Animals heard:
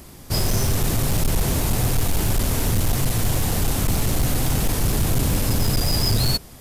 Black-throated Green Warbler